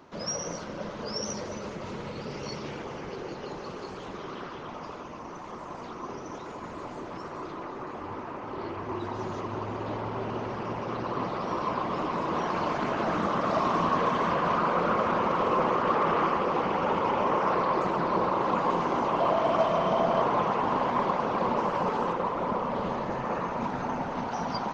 im open window Record morning in the russia
bird, wild, morning, nature, field-recording, city, birds, forest, russia